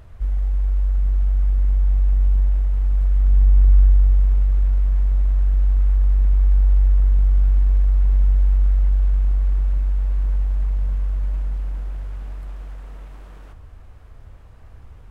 Fan Buzz Very Close 1
edited, foley, free, frequency, h5, high, high-quality, Oscillation, pattern, Pulsating, Repeating, sample, sound, stereo, zoom